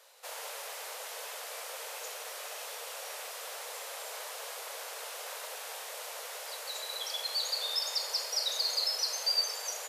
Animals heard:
Winter Wren